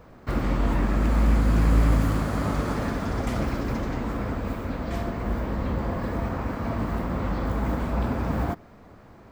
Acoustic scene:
residential area